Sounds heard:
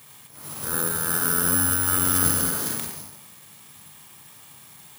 livestock and farm animals and working animals, animal